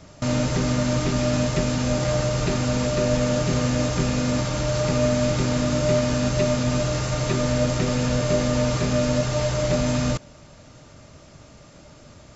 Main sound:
slide rail